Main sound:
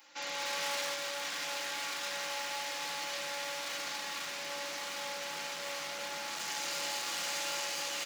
fan